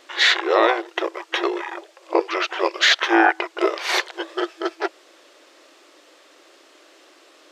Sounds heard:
laughter, human voice